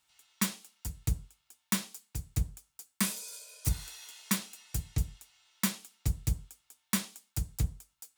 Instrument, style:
drum kit, rock